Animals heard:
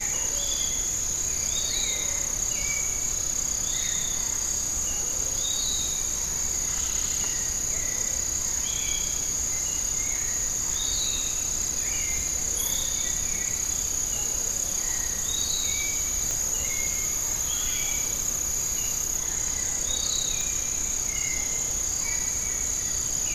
Goeldi's Antbird, Hauxwell's Thrush, Piratic Flycatcher, Spix's Guan, unidentified bird